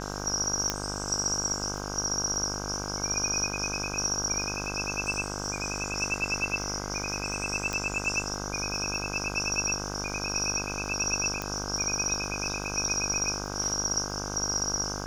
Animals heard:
Black-faced Antthrush, Ferruginous Pygmy-Owl, Thrush-like Wren